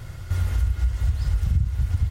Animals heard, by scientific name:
Chorthippus biguttulus